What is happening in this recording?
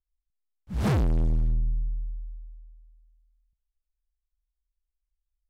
HK noiseOD5
distorted, blown-out, drum, bass, overdriven, kick, oneshot, noise, percussion